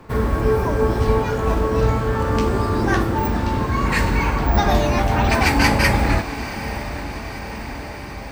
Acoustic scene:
park